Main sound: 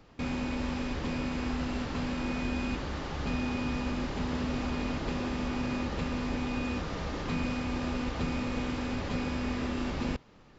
slide rail